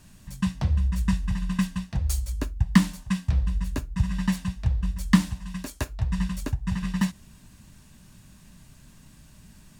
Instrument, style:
drum kit, latin